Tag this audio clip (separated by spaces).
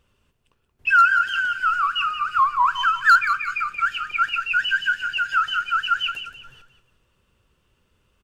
nature birds